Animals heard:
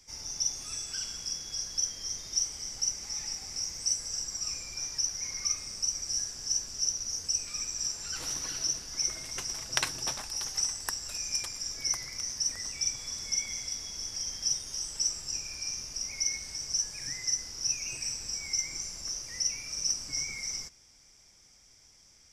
Amazonian Grosbeak, Hauxwell's Thrush, Little Tinamou, Plumbeous Antbird, Red-bellied Macaw, Ruddy Pigeon